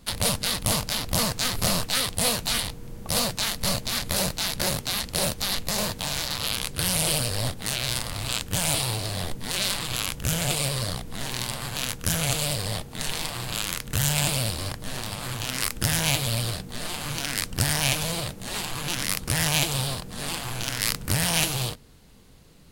Zipping a zipper repeatedly. Recorded using H4N.
zipping, zipper, repeated-zipping